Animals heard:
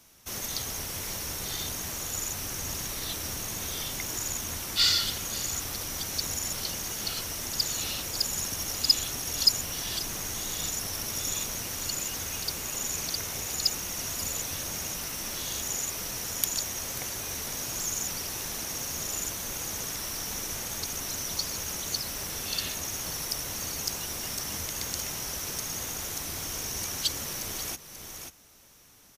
Egyptian Goose